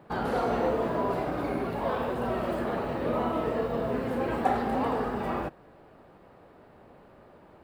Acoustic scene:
cafe